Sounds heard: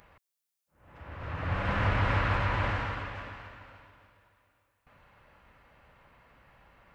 motor vehicle (road), vehicle